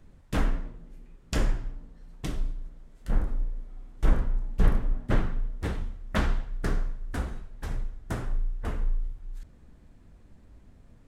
niño camina en un piso de superboard